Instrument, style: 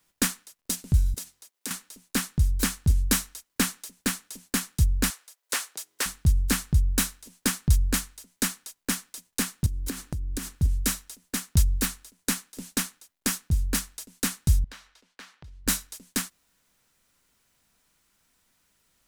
drum kit, neworleans